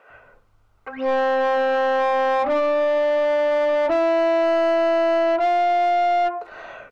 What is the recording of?
Flute - C major
Part of the Good-sounds dataset of monophonic instrumental sounds.
instrument::flute
note::C
good-sounds-id::6918
mode::major
Cmajor, flute, good-sounds, neumann-U87, scale